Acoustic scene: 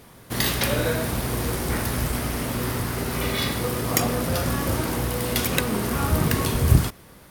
restaurant